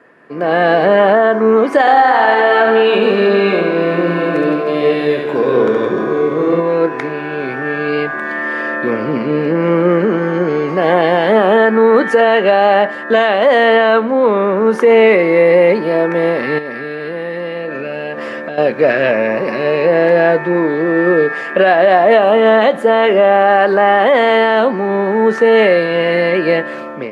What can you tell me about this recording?
Carnatic varnam by Ramakrishnamurthy in Sri raaga
Varnam is a compositional form of Carnatic music, rich in melodic nuances. This is a recording of a varnam, titled Saami Ninne Koriyunnanu, composed by Karoor Devudu Iyer in Sri raaga, set to Adi taala. It is sung by Ramakrishnamurthy, a young Carnatic vocalist from Chennai, India.
varnam, carnatic-varnam-dataset, carnatic, iit-madras, compmusic, music